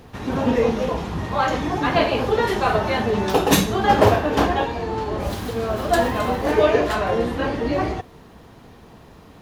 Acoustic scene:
cafe